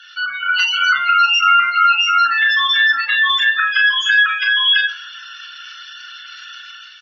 180bpm broken electronic loop (randomized arpegiator)
hardtechno, electonic, 180-bpm, broken, loop